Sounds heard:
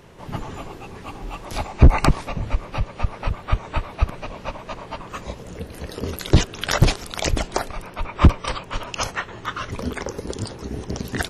dog, domestic animals and pets, animal